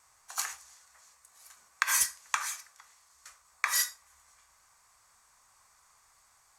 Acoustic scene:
kitchen